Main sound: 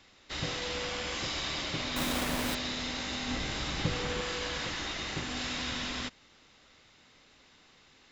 slide rail